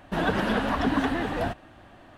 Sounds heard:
laughter, human voice